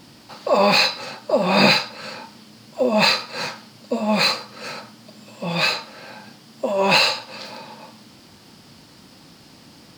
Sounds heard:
human voice